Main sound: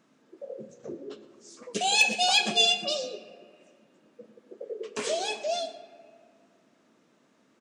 laughter